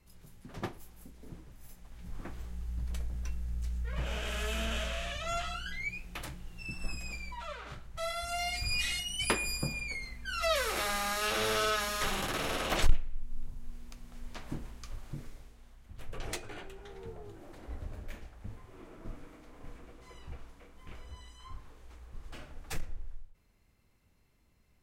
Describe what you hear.
Door Sequence
door, sequence